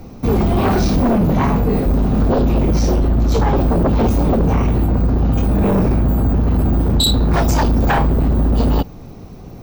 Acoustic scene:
bus